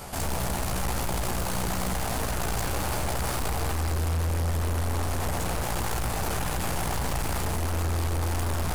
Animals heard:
American Crow